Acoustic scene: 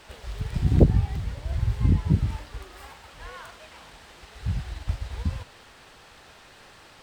park